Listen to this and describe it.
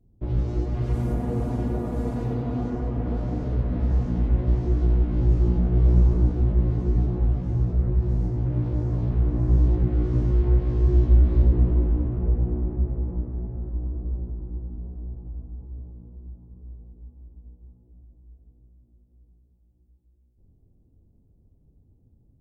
Dark Ambient backgrounding 002
Creepy deep electronic sound to use fill your music's background. Wavy electric mix of basses and highs with metallic taste.